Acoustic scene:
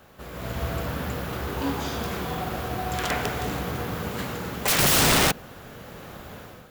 elevator